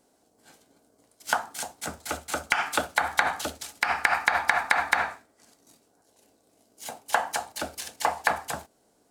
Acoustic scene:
kitchen